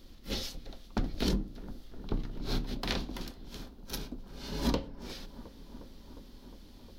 the sound of feel scraping the stairs of a house in london